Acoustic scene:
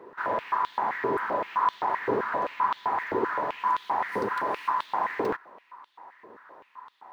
car